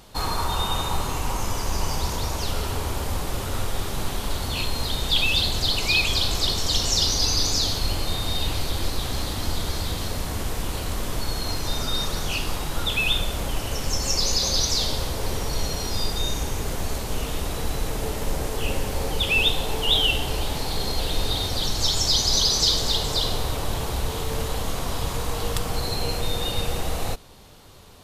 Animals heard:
Black-and-white Warbler, Black-capped Chickadee, Black-throated Green Warbler, Chestnut-sided Warbler, Eastern Wood pewee, Ovenbird, Scarlet Tanager